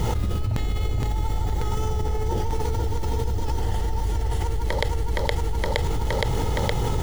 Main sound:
mosquito